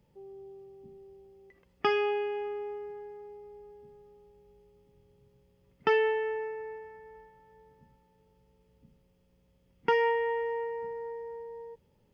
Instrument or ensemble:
electric guitar